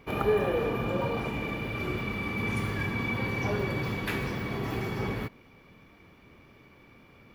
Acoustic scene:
subway station